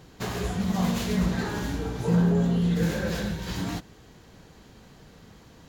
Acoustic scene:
restaurant